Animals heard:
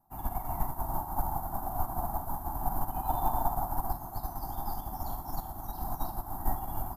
Indigo Bunting, Rose-breasted Grosbeak, Wood Thrush